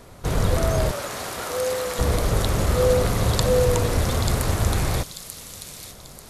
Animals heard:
Mourning Dove